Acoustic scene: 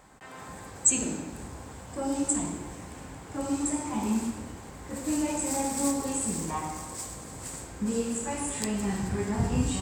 subway station